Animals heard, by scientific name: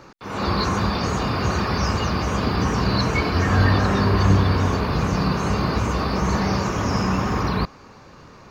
Cryptotympana holsti